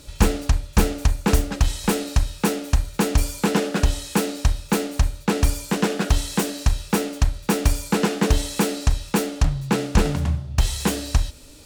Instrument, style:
drum kit, jazz